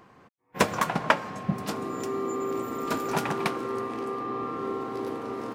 MITSUBISHI IMIEV electric car WHEEL mechanism ext
electric car WHEEL mechanism ext
car, electric, mechanism, WHEEL, ext